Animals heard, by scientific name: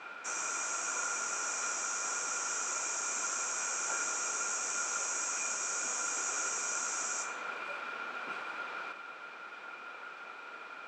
Tibicina haematodes